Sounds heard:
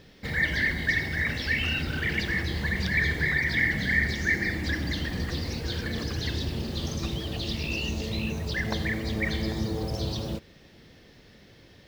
fixed-wing aircraft and airplane, aircraft, vehicle